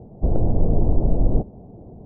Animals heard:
Brown Creeper